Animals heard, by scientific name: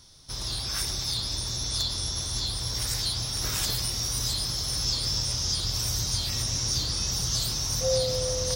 Neotibicen pruinosus